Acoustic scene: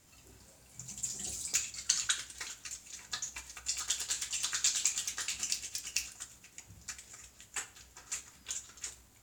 restroom